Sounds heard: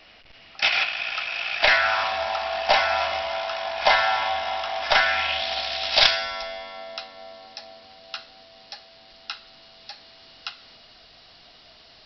clock, mechanisms